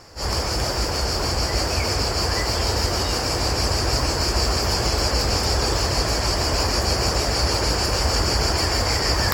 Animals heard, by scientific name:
Cicada orni